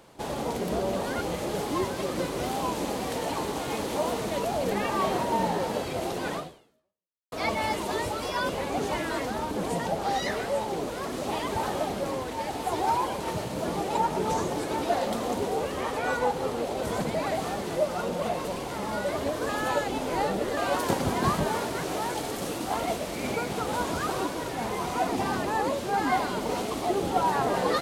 Open Air Swimming-Pool Ambience
Ambience of a Public Swimming Pool, recorded Summer 2012.